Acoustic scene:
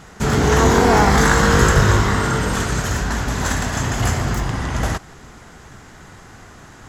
street